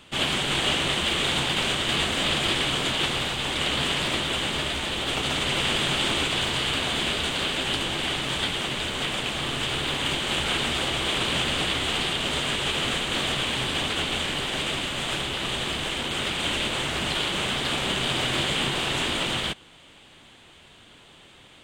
rain on conservatory3
recorded in my conservatory which has a plastic roof which tends to amplify the sound of the rain.
Recorded on an itouch with a blue mikey stereo mic using FiRe app.
conservatory, rain, moderate